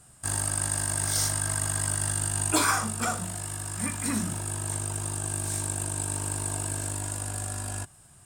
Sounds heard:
coffee machine, microwave